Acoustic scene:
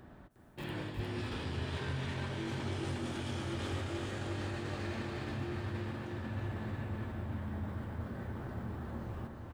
residential area